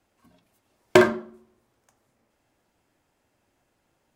Closing a Toilet Lid